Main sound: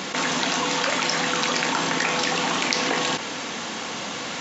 pump